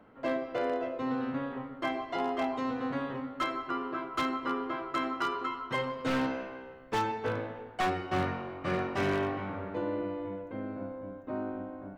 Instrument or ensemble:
solo piano